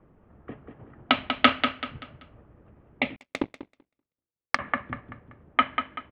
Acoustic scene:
kitchen